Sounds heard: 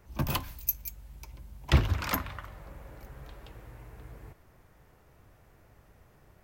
door open close, keychain